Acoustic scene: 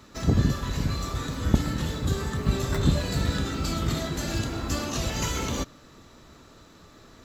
street